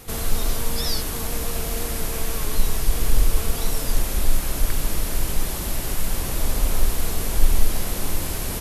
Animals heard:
Hawaiian Hawk